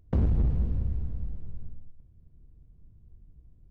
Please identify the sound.
Hard DP05
This is a heavy bass-drum suitable for hard-techno, dark-techno use. It is custom made.
kickdrum, boomer, bassdrum